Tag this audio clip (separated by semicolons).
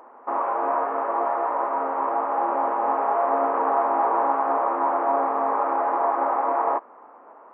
drone; angel